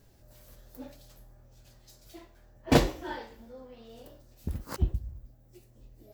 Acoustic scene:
kitchen